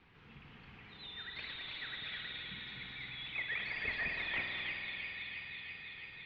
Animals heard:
White-browed Robin-Chat